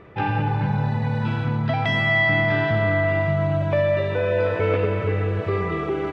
Peaceful Ambiance Music
A short peaceful background ambiance music.
peace, guitar, ambient, bass, calming, music, happy, tranquil, song, calm, background, ambiance, peaceful